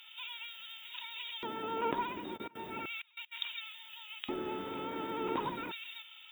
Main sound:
mosquito